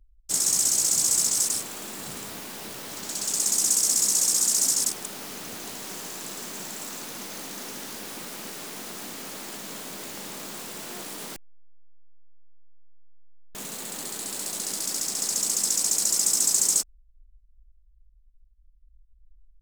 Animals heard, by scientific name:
Chorthippus biguttulus